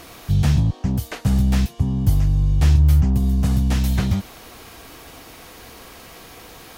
Vexst SoFunky 11OBPM New BasSiE Again, Amigo
A beat with a very funky bassline. Just fooling around more with VEXST's wonderful snares.